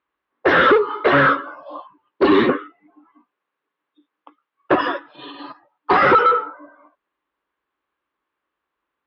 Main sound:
cough